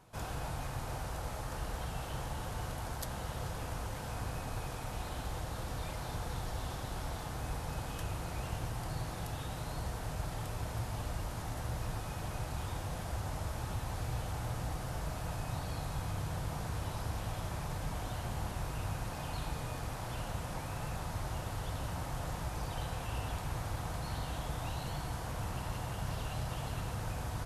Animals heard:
Eastern Wood-Pewee, Great Crested Flycatcher